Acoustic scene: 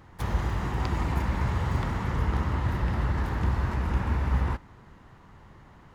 street